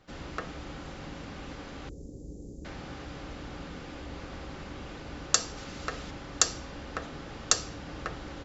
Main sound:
valve